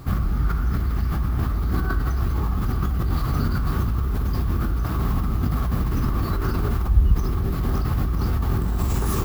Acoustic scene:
residential area